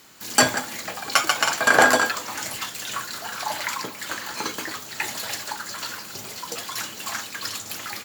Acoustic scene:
kitchen